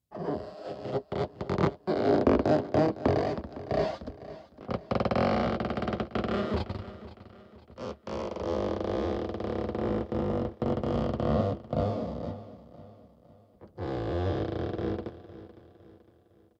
balloon movement sounds
balloon sounds that were created by moving and squeezing a rubber balloon.
Piezo->Piezo Buffer->PCM M10.
bag, balloon, flexible, handling, movement, noise, noises, piezo, recording, rub, rubber, rubbing, squeak, squeaks, strain, tension